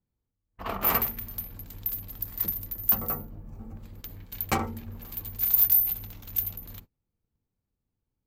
Small chain link (5-6) dropping on metal box (hollow)
chain, clinks, Free, metal, short